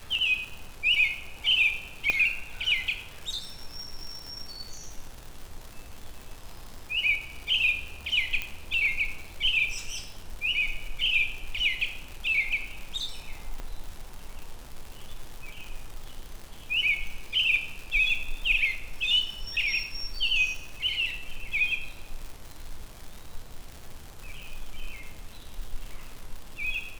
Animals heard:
American Robin, Black-throated Green Warbler, Eastern Wood pewee, Hermit Thrush